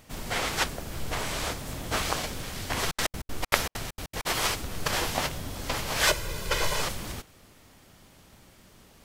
Walking on carpet: squeaky sport shoes. Recorded with a ZOOM H2 in a basement of a house, normalized with Audacity.